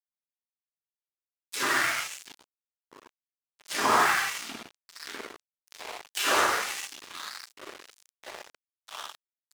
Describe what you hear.
Water Whoosh
swash, woosh, swhish, swish, swosh, water, whoosh